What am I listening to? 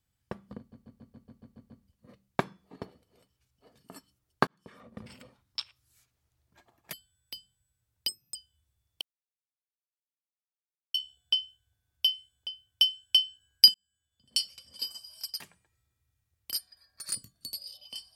Indoor Beer Bottle Dishes Noises Various Miscellaneous
Miscellaneous sounds made by a beer bottle. Cap open, fork clink, etc.
indoor, kitchen, soundeffects, wood